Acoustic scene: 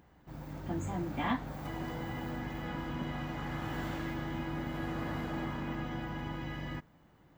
bus